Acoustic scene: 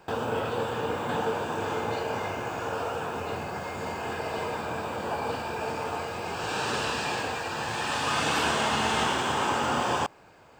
residential area